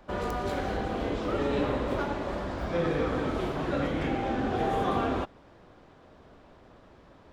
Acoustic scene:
crowded indoor